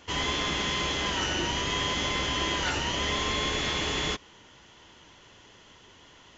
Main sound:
pump